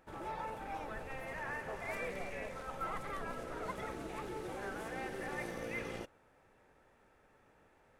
open air market morocco 1
Recording of a open air market in morocco, on a hot sunny day. Walking around and hearing lots going on, almost chaotically
ambiance, ambience, ambient, atmosphere, field-recording, market, marketplace, morocco, noise, people, soundscape, talking